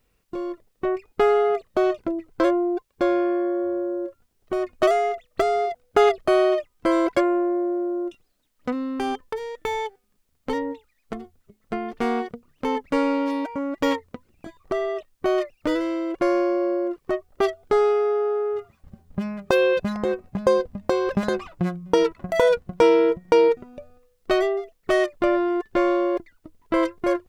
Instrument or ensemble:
acoustic guitar